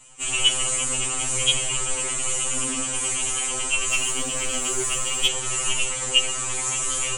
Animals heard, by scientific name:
Leptodactylus latrans, Sphaenorhynchus surdus